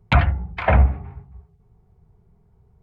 Low-frequency bumps against metal.
It could be used for someone or something bumping into a metal surface.
Low-frequency metallic thud and rumble; mid-frequency and high-frequency metallic hit.
Designed sound effect.
Recording made with a contact microphone.